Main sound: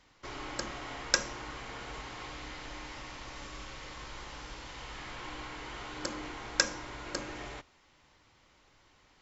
valve